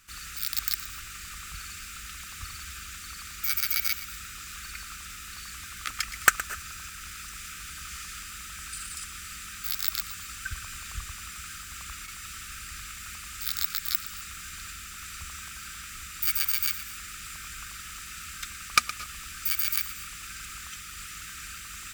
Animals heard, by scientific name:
Poecilimon chopardi